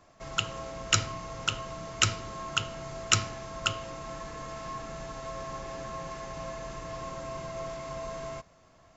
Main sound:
valve